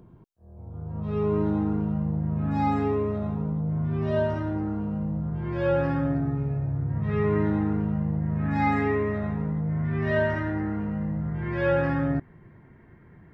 Nice Weirdish Melody
A melody I came up with in midi shifting notes around. The sound is from an acoustic guitar note sample of mine with effects, ran through Structure Free in pro tools.
loop, weird